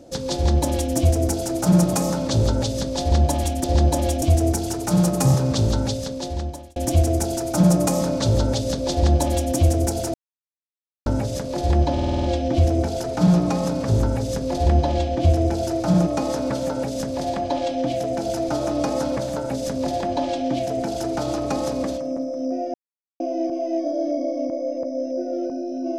a sample with a african rythm combined with a cello and synthesize notes. Made with Ableton